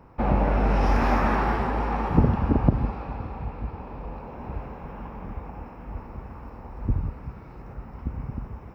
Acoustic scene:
street